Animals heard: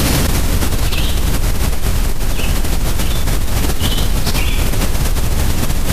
Red-eyed Vireo